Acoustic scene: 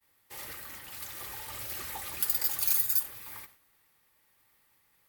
kitchen